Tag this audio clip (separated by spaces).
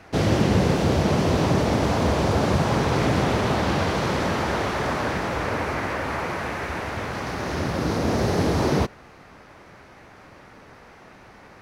beach field-recording waves ocean water